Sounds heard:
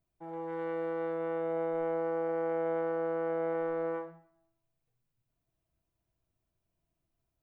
brass instrument, musical instrument, music